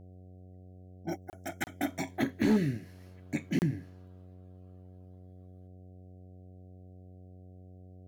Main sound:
throat clearing